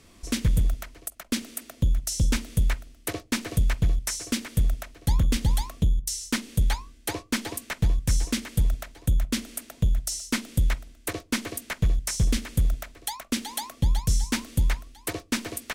KORG EMX1 Pseudo Dub
Drumloop from popular Korg EMX1 with fx
reverb, fx, electro, drumloop, echo, dub, beat, korg, emx1, rap, hiphop, style, electribe